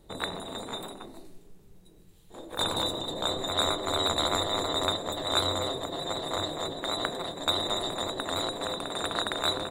Afri cola turning wood floor
Almost (!) empty bottle of afri cola spinning and turning on wood floor, stereo recording
bode, bottle, drehen, Flaschendrehen, floor, glass, holz, spinning, turning, wood